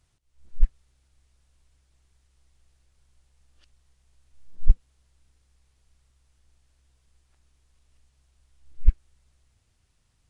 swiping a ruler up and down really fast (pitch/ reverse manipulated)